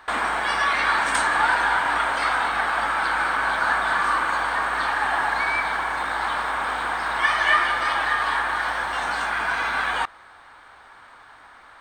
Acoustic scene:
residential area